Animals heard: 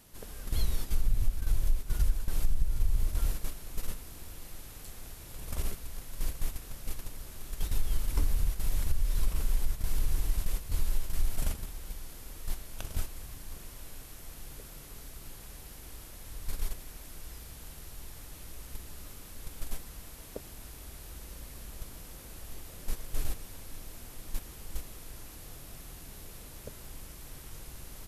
Hawaii Amakihi